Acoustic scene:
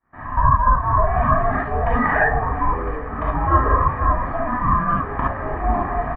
park